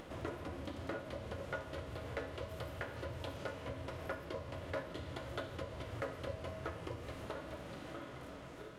This is a funny "musical" escalator that i had found in Paris, France on a local train station.